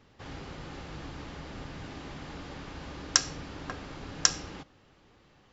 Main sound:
valve